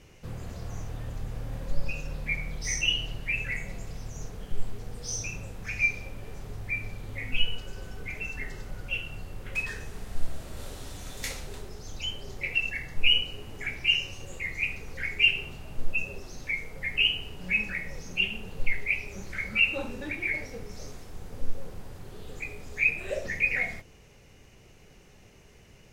A bird at baro hotel
A bird in the morning in Adis Abeba, other around, one-off voices and cars. 2009.